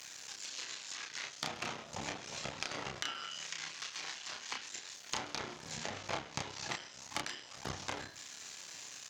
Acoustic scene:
kitchen